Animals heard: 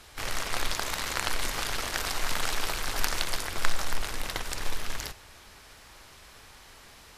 Eastern Wood pewee